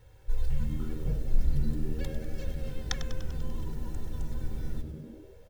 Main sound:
mosquito